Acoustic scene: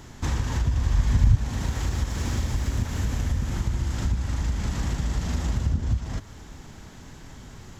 street